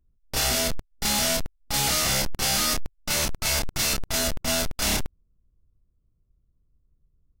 either DVS Digital guitar VSTi paired with a buncha VST's or the SLaYer VSTi.